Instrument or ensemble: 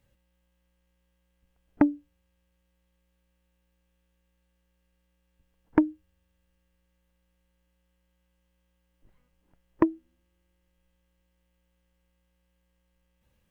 electric guitar